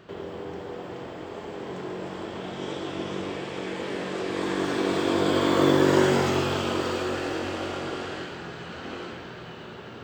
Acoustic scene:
street